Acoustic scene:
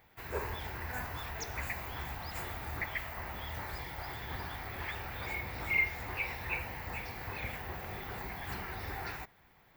park